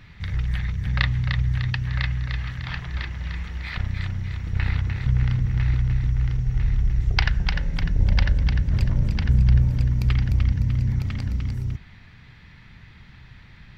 Mind Harmonics
A music by Dead Tubes Foundation
Created with bass (Cort Action V)
Guitar recorded into PC line in.
Software reverb and delay in postproduction
Software used: Audacity (free)
Noises and other sounds recorded by Shure PG58 microphone and DIY mic preamp and effected by reverb and delay made in Audacity in postproduction
For noises I used my scissors, hits on PVC tubes and metall scratch.
ambietn, background-sound, creepy, dark, delusion, drama, dramatic, drone, fear, film, frightful, ghost, Gothic, haunted, horror, macabre, music, nightmare, phantom, scary, sinister, spooky, suspense, terrifying, terror, thrill, wave, weird